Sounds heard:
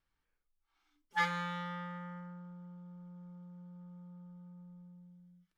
wind instrument and woodwind instrument, musical instrument, music